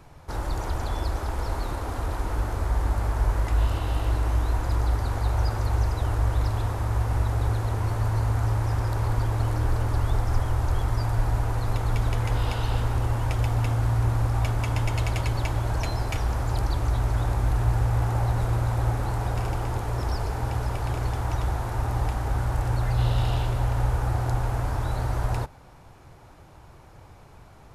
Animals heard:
American Goldfinch, Red-winged Blackbird